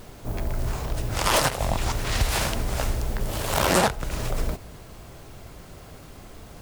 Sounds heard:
zipper (clothing), domestic sounds and home sounds